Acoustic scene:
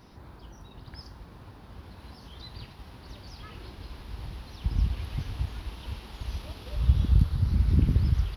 park